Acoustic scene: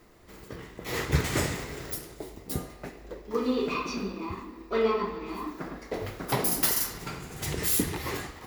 elevator